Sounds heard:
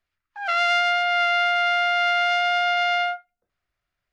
trumpet, brass instrument, musical instrument, music